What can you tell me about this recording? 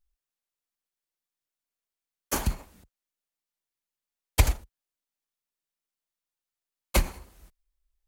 Dropping Plastic Brick in Grit
Recording of me dropping a heavy plastic brick into grit.
Low thud and slight grit displacement.
Recorded with a Zoom H4N Pro field recorder.
Corrective Eq performed.
This could be used for the action the sound suggests. I also used it to represent someone dropping a moderately heavy object on sand.
low-thud, grit, beach, brick, fall, thud, dropping, impact, plastic-brick, heavy, hit, falling